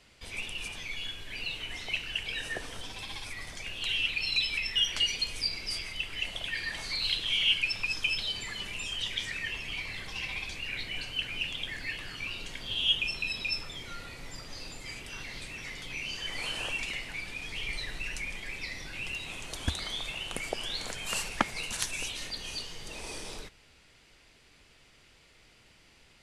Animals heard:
Apapane, Hawaii Creeper, Iiwi, Red-billed Leiothrix